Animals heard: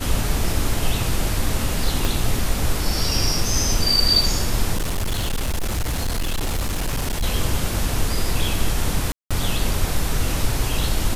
Black-throated Green Warbler, Red-eyed Vireo